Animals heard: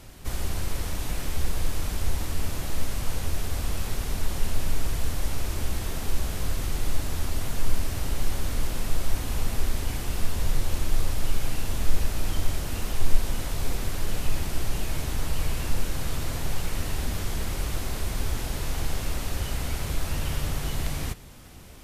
American Robin